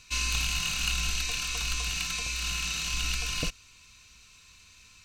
Electronic, Computer, Hard Drive - 1990s Compaq Hard Drive, Spooling Up, Turning Off
Recording of a 1995 Compaq computer desktop hard drive. Features electronic whirring, powering up / down sounds, whirring, clicking, "memory access" noise. Could be used for e.g. a movie scene with computers in the background, glitchy techno, etc.
Generator, Whirr, Access, Disk, Hard, Hum, Power, Click, Electronic, Computer, Drive, Servo